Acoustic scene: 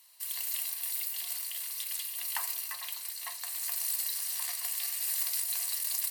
kitchen